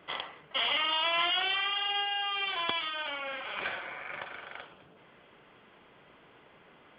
door squeak 04 02 11 20
Long door squeak, door opening and shutting
door, opening, squeak